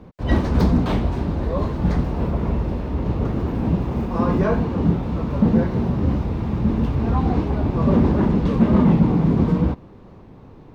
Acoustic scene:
subway